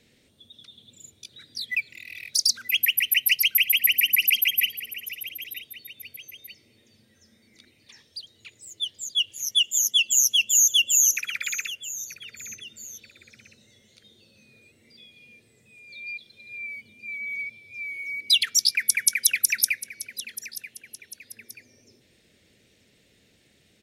Nightingale song 4
Nightingale singing at dusk April, 25. 2010 in a forest near Cologne. Distant traffic and some jetplane noise. Low frequences filtered. Parabolic shield with Vivanco EM 35 plus preamp, Marantz PMD 671.
bird, bird-song, csalogany, etelansatakieli, field-recording, forest, fulemule, luscinia-megarhynchos, nachtegaal, nachtigall, nature, nightingale, rossignol, rossignol-philomele, rossinyol, rouxinol, ruisenor-comun, slowik-rdzawy, sornattergal, spring, sydlig-nattergal, sydnaktergal, usignolo